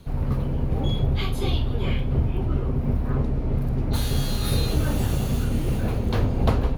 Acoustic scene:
bus